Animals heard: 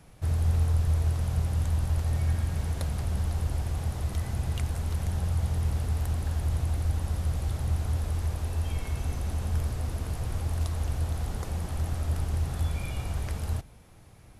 Wood Thrush